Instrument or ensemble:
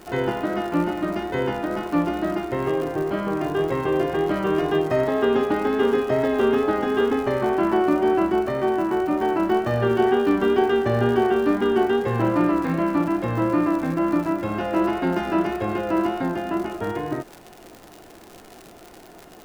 solo piano